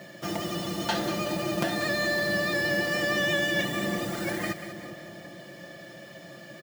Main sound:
mosquito